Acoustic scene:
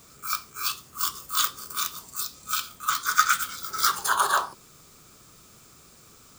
restroom